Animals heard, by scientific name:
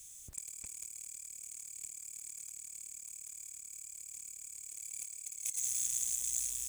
Mecopoda elongata